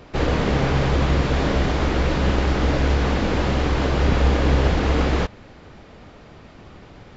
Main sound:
fan